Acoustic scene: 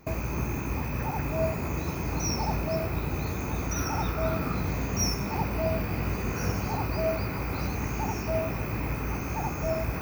park